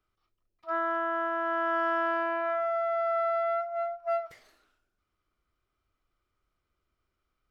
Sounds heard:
wind instrument and woodwind instrument, musical instrument, music